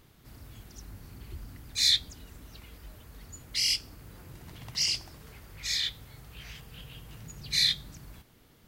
20090628.unknown.call.02
calls from an unseen bird, very close and clear. Recorded near Centro de Visitantes Jose Antonio Valverde (Donana, S Spain) using Sennheiser MKH60 + MKH30 > Shure FP24 > Edirol R09 recorder, decoded to mid/side stereo with Voxengo free VST plugin